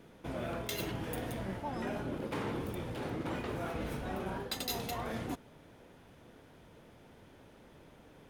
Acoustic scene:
crowded indoor